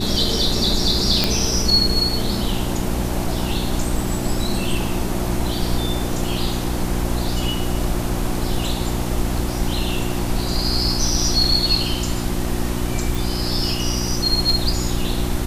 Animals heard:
Black-capped Chickadee, Black-throated Green Warbler, Hermit Thrush, Ovenbird, Red-eyed Vireo